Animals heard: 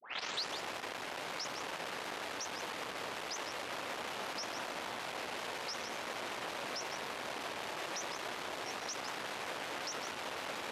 White-crowned Sparrow